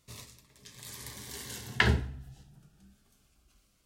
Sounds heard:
wardrobe drawer open close